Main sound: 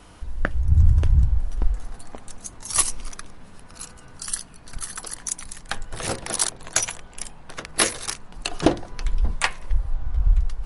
car